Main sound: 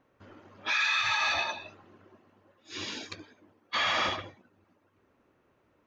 sigh